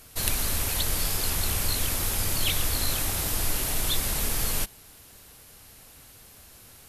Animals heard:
Eurasian Skylark